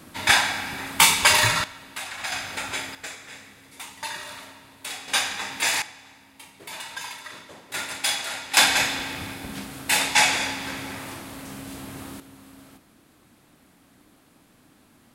SonicSnap JPPT5 KitchenPlates
Sounds recorded at Colégio João Paulo II school, Braga, Portugal.
kitchen, Portugal